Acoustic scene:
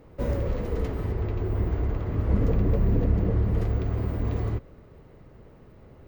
bus